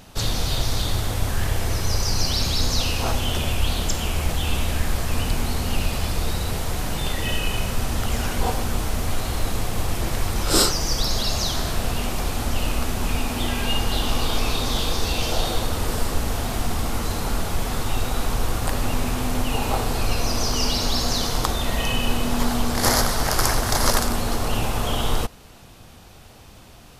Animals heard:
American Robin, Chestnut-sided Warbler, Eastern Wood pewee, Ovenbird, Scarlet Tanager, Wood Thrush